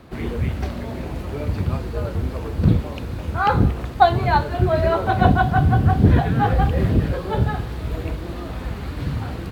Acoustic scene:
residential area